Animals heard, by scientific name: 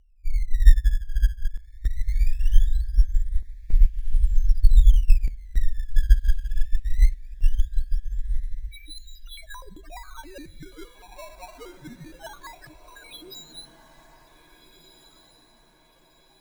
Adenomera diptyx, Leptodactylus labyrinthicus, Physalaemus albonotatus